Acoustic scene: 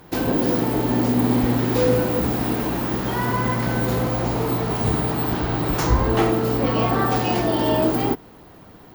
cafe